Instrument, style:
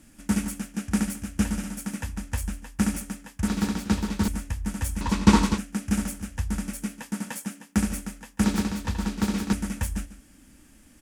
drum kit, latin